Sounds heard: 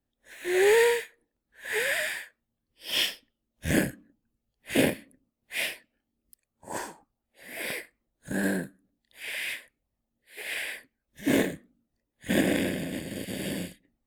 hiss